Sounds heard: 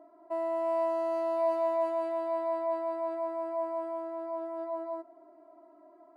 wind instrument and woodwind instrument, musical instrument, music